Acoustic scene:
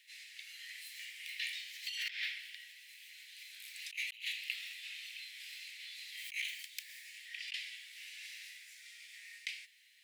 restaurant